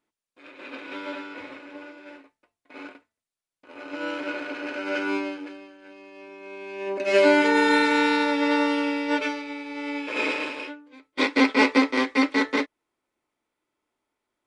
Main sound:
violin